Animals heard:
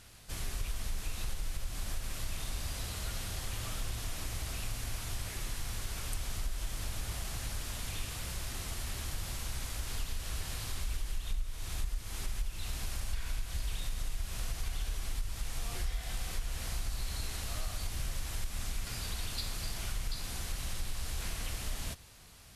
Red-eyed Vireo, Red-winged Blackbird